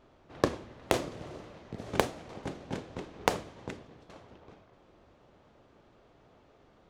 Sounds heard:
fireworks, explosion